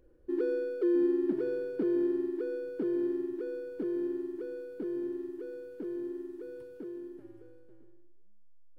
Soft-synth Interlude
Slow, subtle, dreamy, electronic samply
effects, ambient, electronic